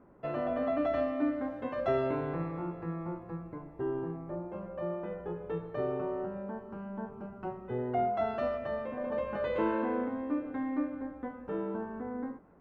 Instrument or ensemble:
solo piano